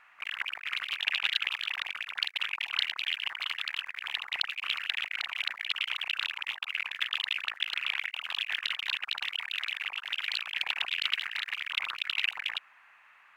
This sample is part of the "Space Drone 3" sample pack. 1minute of pure ambient space drone. Space droplets.